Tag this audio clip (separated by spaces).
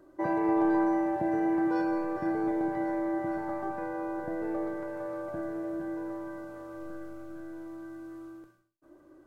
guitar electric harmonics